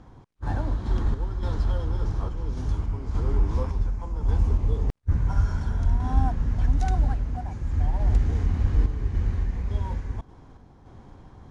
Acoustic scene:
car